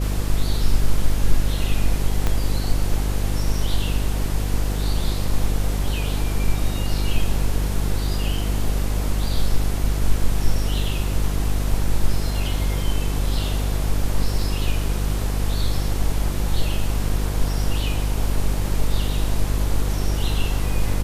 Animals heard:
Hermit Thrush, Red-eyed Vireo